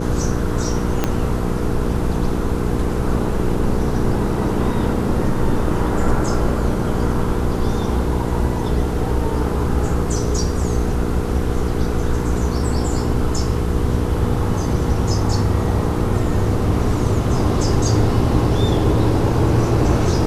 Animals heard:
Great Kiskadee, Rufous-capped Warbler